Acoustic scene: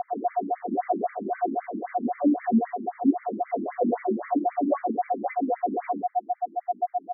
bus